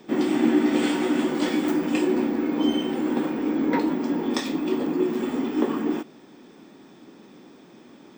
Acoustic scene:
park